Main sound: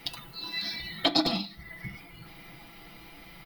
throat clearing